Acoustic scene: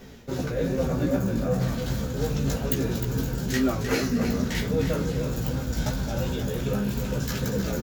crowded indoor